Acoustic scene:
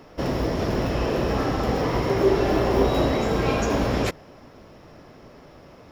subway station